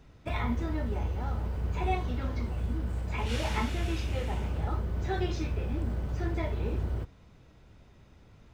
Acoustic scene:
bus